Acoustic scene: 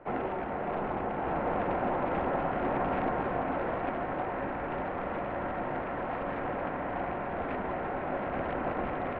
car